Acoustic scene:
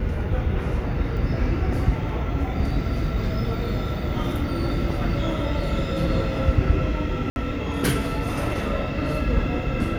subway station